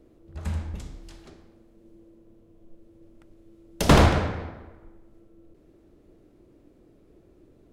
Puerta cerrada y abierta
Sonido de una puerta al abrirse y cerrarse.
Grabado con una grabadora H4.
golpe, puerta